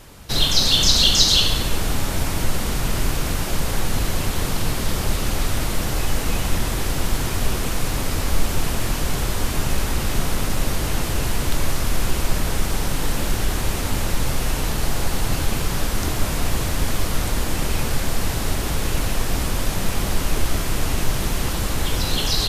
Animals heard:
Ovenbird